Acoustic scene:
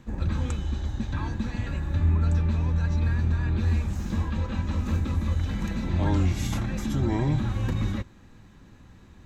car